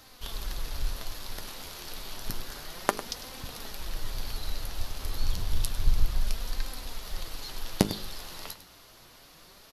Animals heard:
Eurasian Skylark, Hawaii Amakihi